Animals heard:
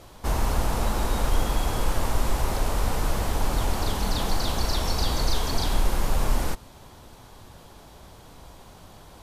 Black-capped Chickadee, Black-throated Green Warbler, Ovenbird